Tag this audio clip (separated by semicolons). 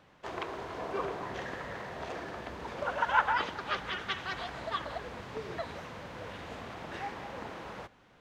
skateboard; field-recording; Szczepin